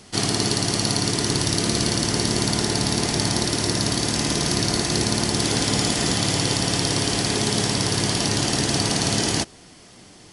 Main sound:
jackhammer